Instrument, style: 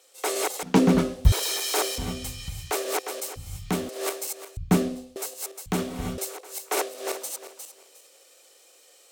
drum kit, rock